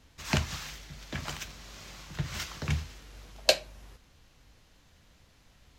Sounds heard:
footsteps, light switch